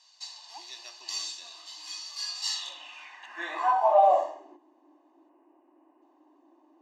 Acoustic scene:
restaurant